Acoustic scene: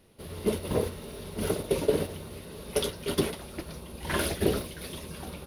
kitchen